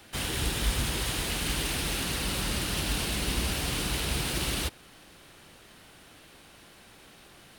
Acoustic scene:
park